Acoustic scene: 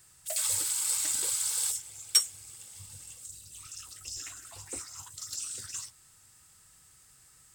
kitchen